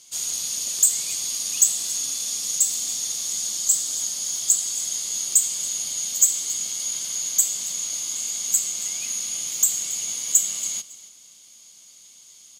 Cicada Insects 8 26 13 8 06 PM
Short field recordings made with my iPhone in August 2013 while visiting family on one of the many small residential islands located in Beaufort, South Carolina (of Forrest Gump, The Prince of Tides, The Big Chill, and The Great Santini fame for any movie buffs out there).
Beaufort, birds, cicadas, crickets, day, field-recording, forest, frogs, hot, humid, insect, insects, jungle, low-country, nature, night, semi-tropical, South-Carolina, summer, tropical, USA